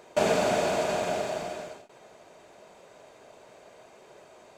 These set of samples has been recorded in the Batu Caves temples north of Kuala Lumpur during the Thaipusam festival. They were then paulstretched and a percussive envelope was put on them.
BatuCaves, Paulstretch, Thaipusam